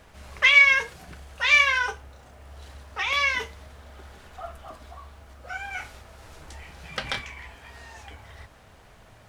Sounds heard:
meow, cat, domestic animals and pets, animal